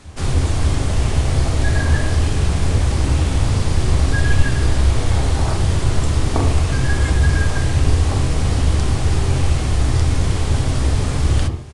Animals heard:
Blue Jay